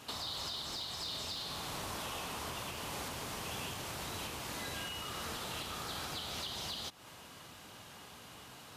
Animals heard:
American Crow, Ovenbird, Wood Thrush